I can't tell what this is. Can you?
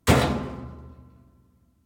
Appliance-Washing Machine-Door-Close-02
The sound of a washing machine's door being closed. Despite it's big, boom-y sound the door isn't being slammed shut.
Appliance, Close, Metal, Door, Washing-Machine